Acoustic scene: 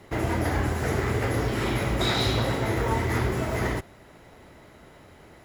crowded indoor